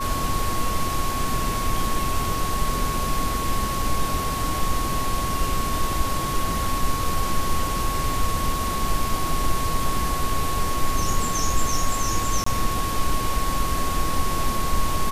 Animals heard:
Black-and-white Warbler